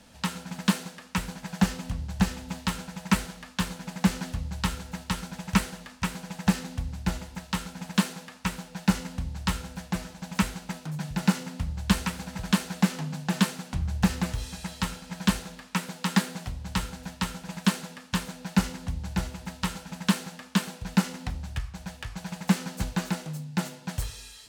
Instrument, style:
drum kit, neworleans